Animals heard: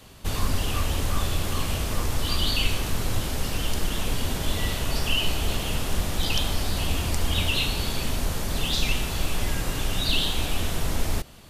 Common Raven, Eastern Wood pewee, Red-eyed Vireo, Wood Thrush